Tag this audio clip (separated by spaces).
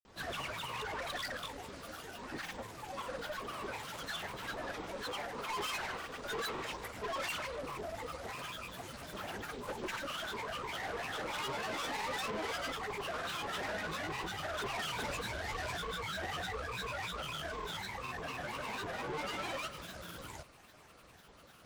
scary ambience